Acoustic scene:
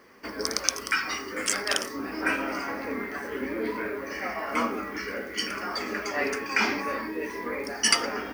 restaurant